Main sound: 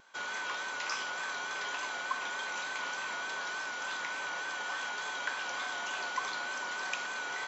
pump